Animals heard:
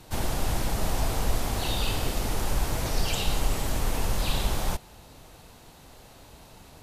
Red-eyed Vireo